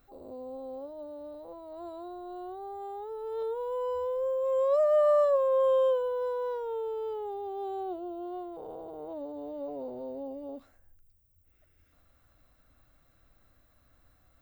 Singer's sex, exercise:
female, scales